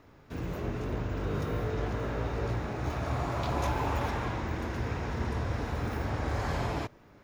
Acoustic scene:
street